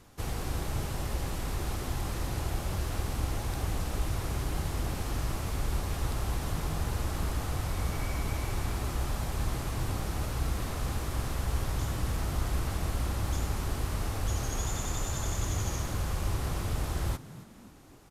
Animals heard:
Downy Woodpecker, unidentified bird